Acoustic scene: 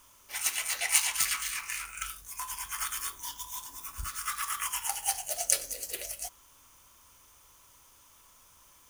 restroom